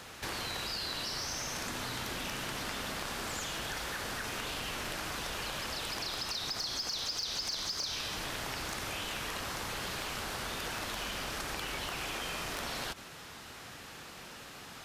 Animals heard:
American Robin, Black-throated Blue Warbler, Ovenbird, Red-eyed Vireo